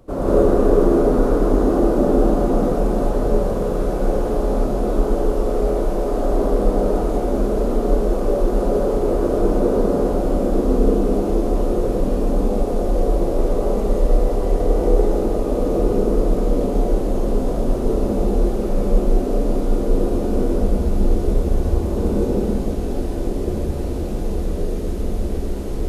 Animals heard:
White-breasted Nuthatch